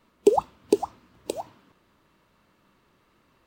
A water drop made by beatbox technique